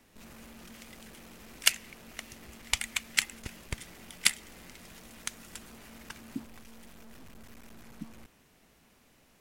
gun reload-A
A gun-reloading sound.
gun, cock, reload